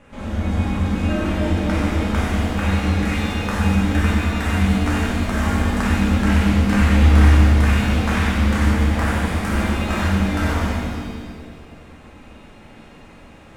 11comin round the mountain
The batter had just been struck by a pitch, and took first base. There's a quiet stretch while the next batter is getting up to the plate, mostly crowd murmurs. The organist tries to rouse the crowd a bit- without much success.
This one is good for general ambiance.
baseball, field-recording, minor, ambience, league, crowd